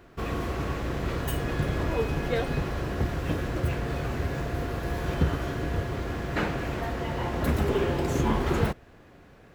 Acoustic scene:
subway